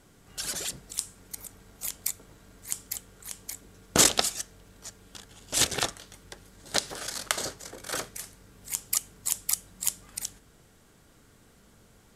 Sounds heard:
scissors, domestic sounds and home sounds